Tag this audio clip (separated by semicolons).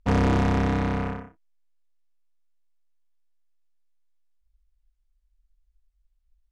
drum; synth; electronic; pack; sample; electronica; sound; kit; modular; samples